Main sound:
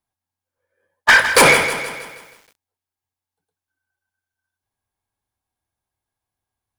sneeze